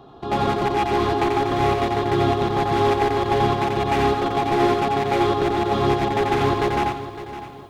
history of old times in past final done on keyboard
historical, long-time-ago, space-times, Vikings, history, middle-ages, all-the-ages, old-times, WWII